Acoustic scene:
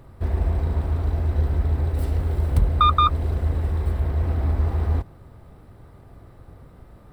car